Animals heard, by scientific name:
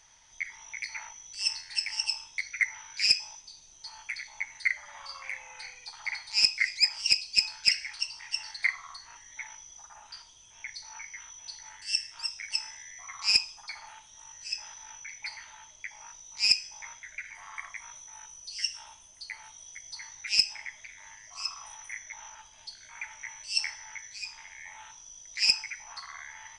Dendropsophus minutus, Dendropsophus nanus, Phyllomedusa sauvagii, Physalaemus albonotatus, Pithecopus azureus, Scinax fuscovarius